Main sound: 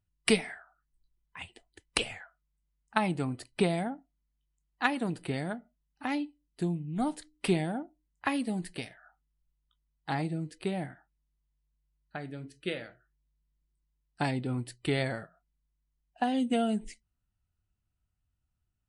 speech